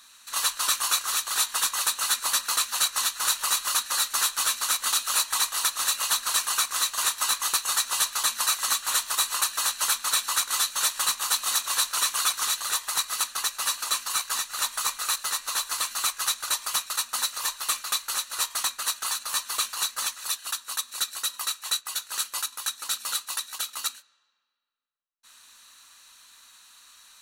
Krakebs127bpm
6 takes recorded in MS stereo with AKG 414 and Octava Omni of me playing Krakebs, overdubbed, panned and mixed in Protools.
gnawa, Krakebs, MSstereo, overdubs, Qarqebs